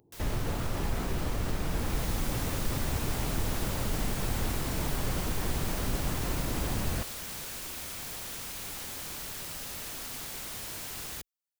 Weird sound effect.
Generated with audacity.
bass, wah, weird-sound